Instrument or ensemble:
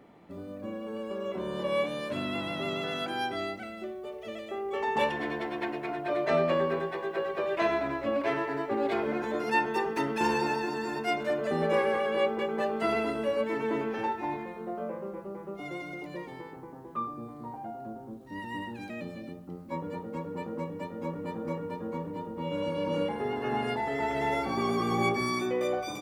accompanied violin